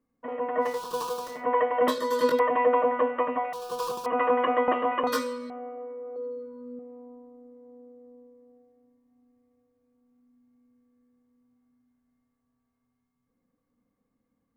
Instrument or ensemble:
dan tranh